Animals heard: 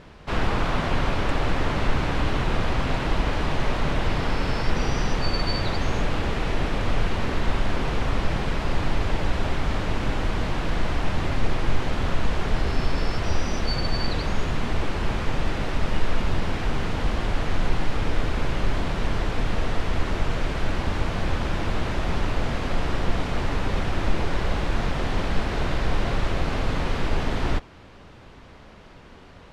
Black-throated Green Warbler